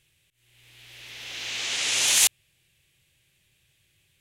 High Reverse Impact
Higher reverse impact with electric overtones good for a ramp up.
electric, impact, ramp, reverse, up